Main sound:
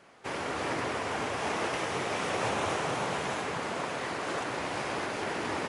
waves